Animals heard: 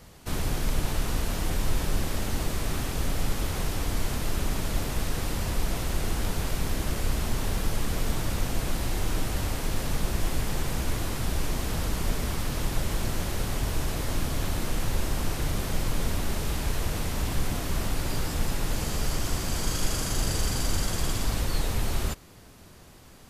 Red Squirrel